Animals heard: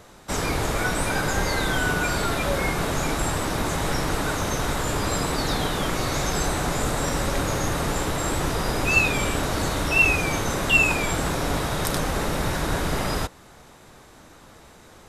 Golden-faced Tyrannulet, Rufous-collared Sparrow, Steely-vented Hummingbird, Yellow-backed Oriole